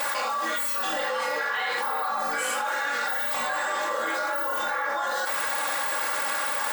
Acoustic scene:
crowded indoor